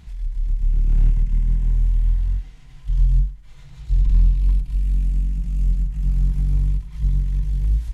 rustle.box-growl 5
recordings of various rustling sounds with a stereo Audio Technica 853A
box, cardboard, low, rustle